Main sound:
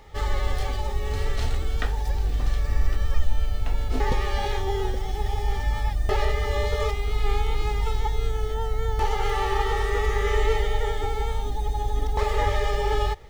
mosquito